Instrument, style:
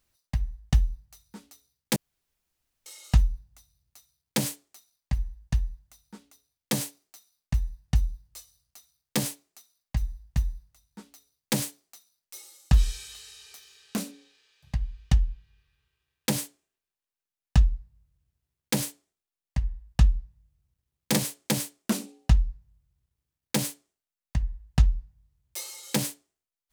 drum kit, rock